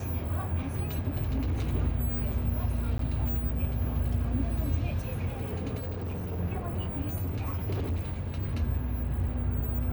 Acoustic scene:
bus